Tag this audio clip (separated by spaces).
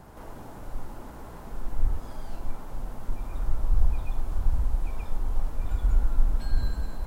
outdoor atmosphere patio field-recording